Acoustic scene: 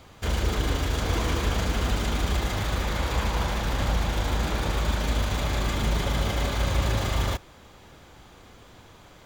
street